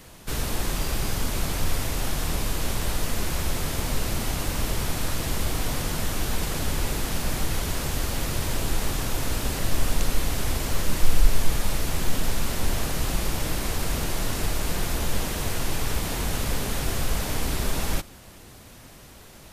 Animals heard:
Black-throated Green Warbler